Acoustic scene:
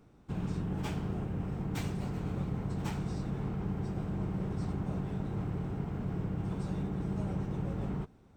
bus